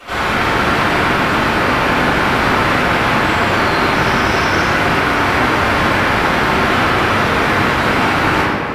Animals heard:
Black-throated Blue Warbler